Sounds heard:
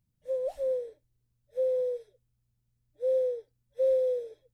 bird vocalization and bird call and bird song, bird, wild animals, animal